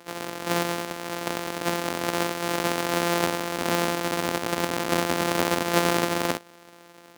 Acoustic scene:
cafe